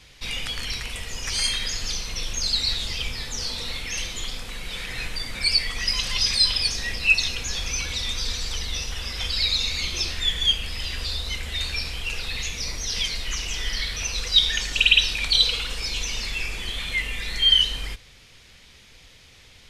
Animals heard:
Apapane, Hawaii Akepa, Iiwi, Warbling White-eye